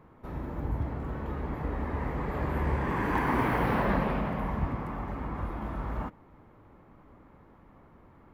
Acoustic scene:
street